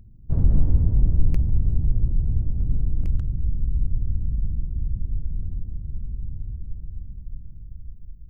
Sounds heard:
thunder, thunderstorm